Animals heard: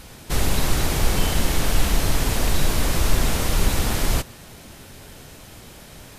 Hermit Thrush